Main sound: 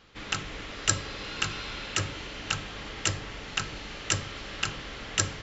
valve